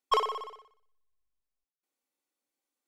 Analog Synth 01 E
This sound is part of a pack of analog synthesizer one-note-shots.
It was made with the analog synthesizer MicroBrute from Arturia and was recorded and edited with Sony Sound Forge Pro. The sound is based on a triangle wave, bandpass-filtered and (as can be seen and heard) pitch modulated with an pulse wave LFO.
I've left the sound dry, so you can apply effects on your own taste.
This sound is in note E.
analog, modulated, synth, lfo, synthesizer, fx, analog-synth, electronic, pitch, one-shot, effect